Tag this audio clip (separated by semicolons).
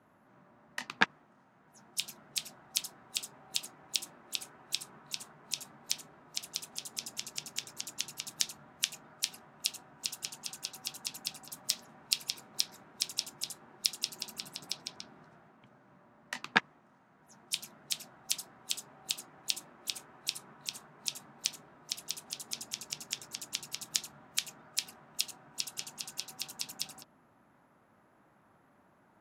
Scissor; Snipping; MacBook